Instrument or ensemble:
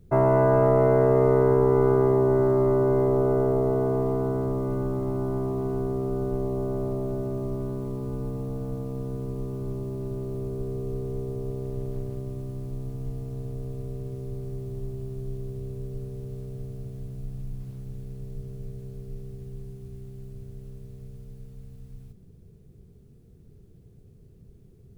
grand piano